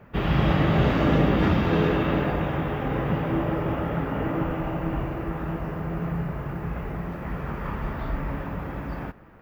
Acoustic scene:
residential area